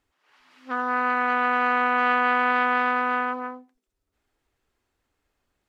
Part of the Good-sounds dataset of monophonic instrumental sounds.
instrument::trumpet
note::B
octave::3
midi note::47
good-sounds-id::2854
good-sounds, multisample, single-note, neumann-U87, B3, trumpet